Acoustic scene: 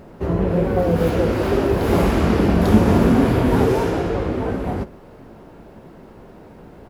crowded indoor